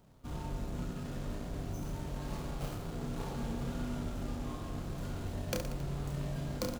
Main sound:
valve